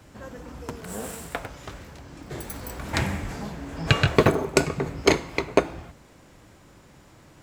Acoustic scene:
restaurant